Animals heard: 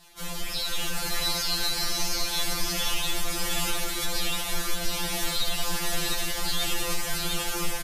Black-throated Blue Warbler, Red-eyed Vireo